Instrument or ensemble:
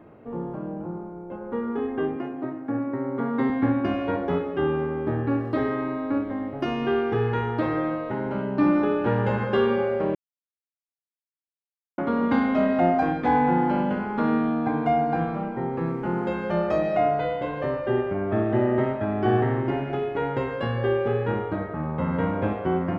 solo piano